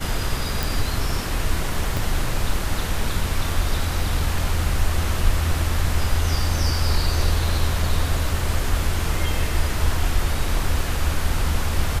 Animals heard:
Black-throated Green Warbler, Louisiana Waterthrush, Ovenbird, Wood Thrush